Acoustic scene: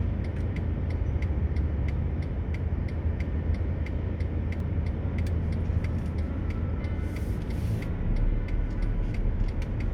car